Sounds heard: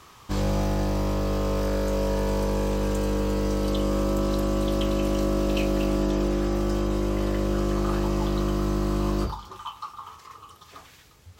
coffee machine